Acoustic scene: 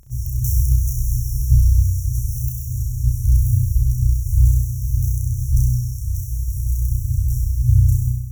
street